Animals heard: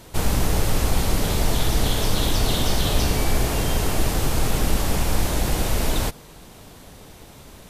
Hermit Thrush, Ovenbird